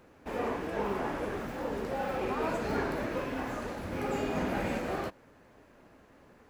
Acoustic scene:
subway station